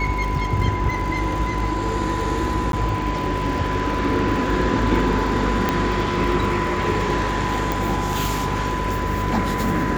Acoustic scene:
street